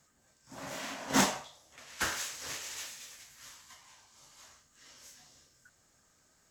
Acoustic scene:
restroom